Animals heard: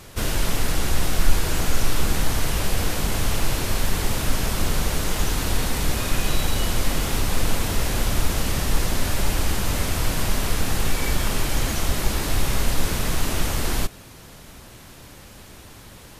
Black-capped Chickadee, Hermit Thrush